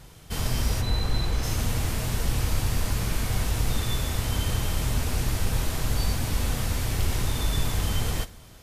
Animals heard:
Black-capped Chickadee, Black-throated Green Warbler